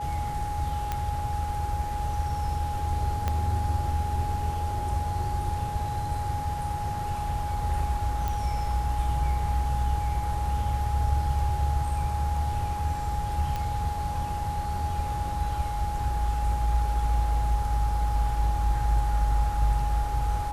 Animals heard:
Northern Cardinal